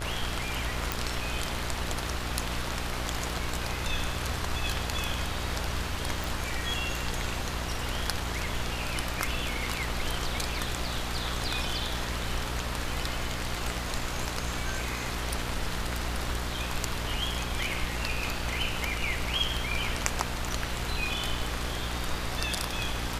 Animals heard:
Black-and-white Warbler, Blue Jay, Ovenbird, Rose-breasted Grosbeak, Wood Thrush